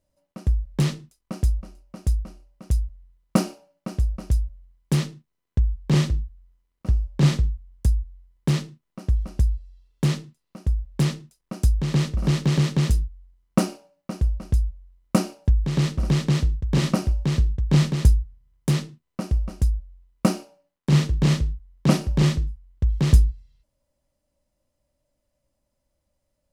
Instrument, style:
drum kit, hiphop